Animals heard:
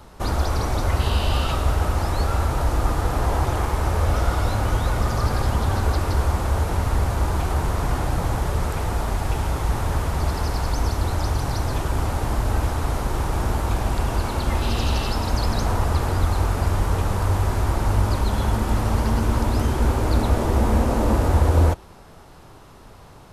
American Goldfinch, Red-winged Blackbird